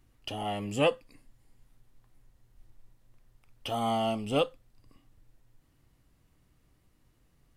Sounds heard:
male speech and man speaking, speech, human voice